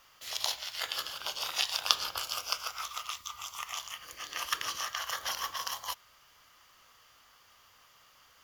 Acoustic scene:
restroom